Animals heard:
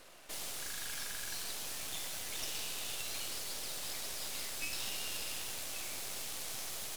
Gray Catbird, Red-winged Blackbird, unidentified bird